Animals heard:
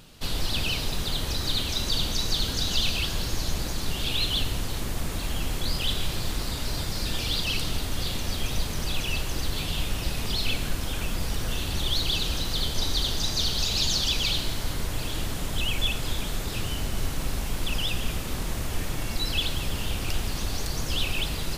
Chestnut-sided Warbler, Ovenbird, Red-eyed Vireo